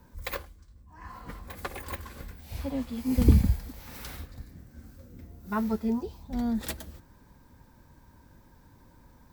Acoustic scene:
car